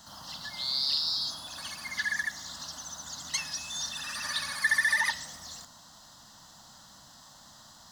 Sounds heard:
bird, wild animals, animal